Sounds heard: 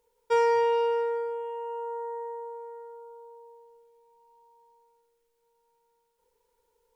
keyboard (musical), musical instrument, music